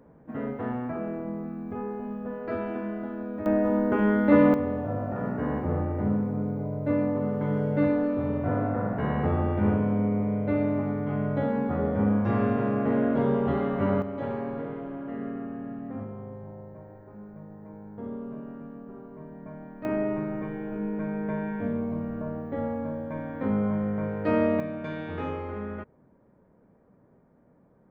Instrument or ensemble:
solo piano